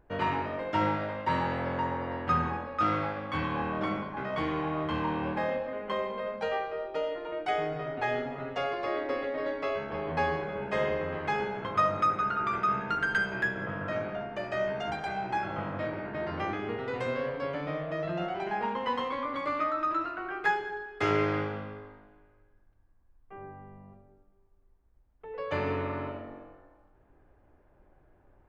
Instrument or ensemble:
solo piano